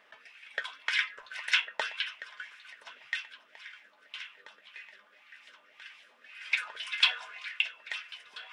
dabble and plashing near a boat or breakwater
boat, buoj